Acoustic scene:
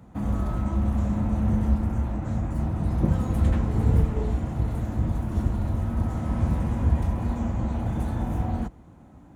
bus